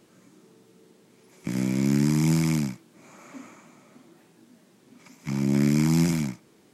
A short recording of someone snoring.